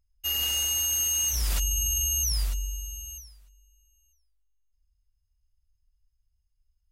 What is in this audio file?
hardcore siren 1
A simple siren effect.
alarm, dub, effect, fx, reverb, scifi, space, synthedit, synthesized